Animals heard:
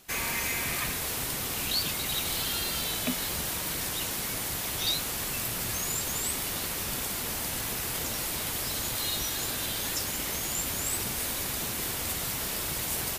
Red-cheeked Cordonbleu